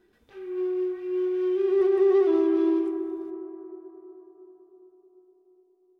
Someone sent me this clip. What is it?
flute trill
Daw: Adobe Audition, Mic: Behringer ultravoice, interface: m-audio fast track
Recorded with my Yamaha flute.